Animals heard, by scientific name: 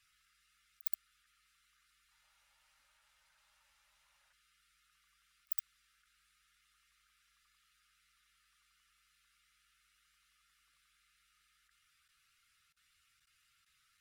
Poecilimon deplanatus